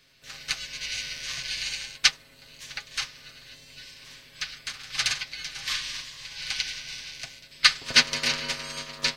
Caçadors de sons - Chuky
A workshop in which we are introduced to some tools and methodologies of Sound art from the practice of field recording. The sounds have been recorded with portable recorders, some of them using special microphones such as contact and electromagnetic; the soundtrack has been edited in Audacity.
Cacadors-de-sons, Fundacio-Joan-Miro